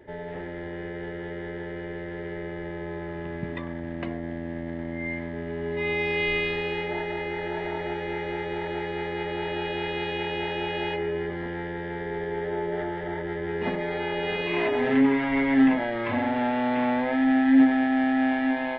Recording of prepared guitar solo, pretty lo-fi.